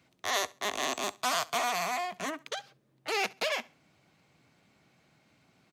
One in a series of eight, rubbing a knife around on some cabbage to create some squeaking, creaking sounds. This might work OK for a creaking door or maybe even some leather clothes. Recorded with an AT4021 mic into a modified Marantz PMD 661 and trimmed with Reason.
creak, door, foley, squeak